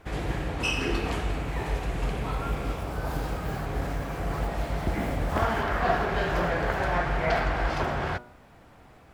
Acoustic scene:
subway station